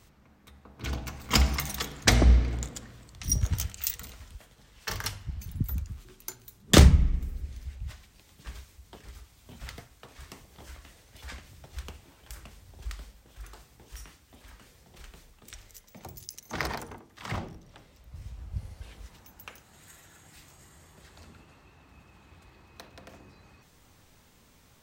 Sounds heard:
door open close, footsteps, keychain, window open close